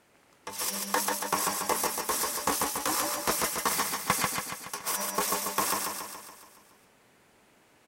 scythe sharpening, the hiss in the background is rain
sharpening, scythe, old-fashion